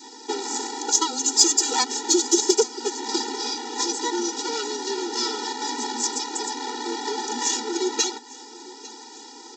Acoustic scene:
car